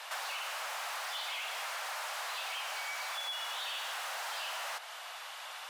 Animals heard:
Hermit Thrush, Red-eyed Vireo